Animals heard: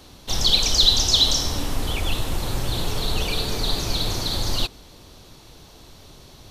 Ovenbird, Red-eyed Vireo